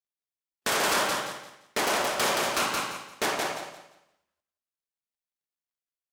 Revolver calibre 38 - vários disparos 02
Vários policiais disparando com revolver calibre 38.
shot, gun, weapon, shooting, gunshot, revolver, armas, tiros, pistol